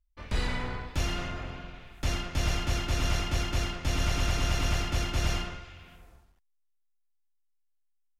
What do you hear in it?
Shock (Funny Version)
Dramatic Orchestra Hit but with added notes at the end for comedic effect.
video-game, strange, shocked, effects, orchestra, cartoon, comedy, scared, sfx, animation, drama, surprised, film